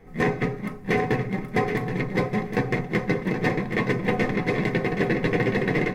spinning bowl until it stops
inside-sample, spinning-bowl, bowl, spinning